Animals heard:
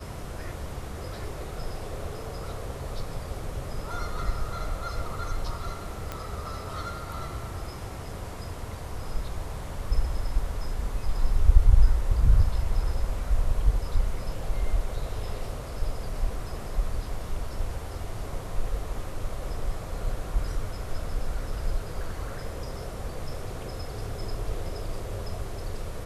Canada Goose, Red-bellied Woodpecker